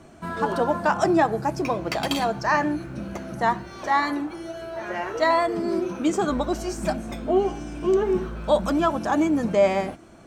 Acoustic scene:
restaurant